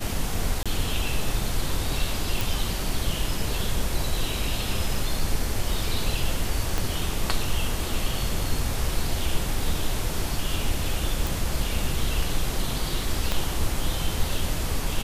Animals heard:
Black-throated Green Warbler, Ovenbird, Red-eyed Vireo, Winter Wren